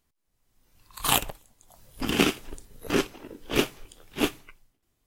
Chewing Crunch Cornflakes Knuspern Schnurpsen Eating Essen Munch
chew, chewing, Cornflakes, crunch, eating, Knuspern, munch, Schnurpsen, snack